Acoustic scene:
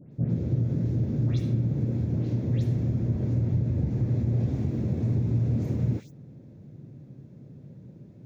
residential area